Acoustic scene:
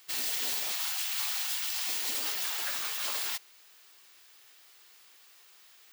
kitchen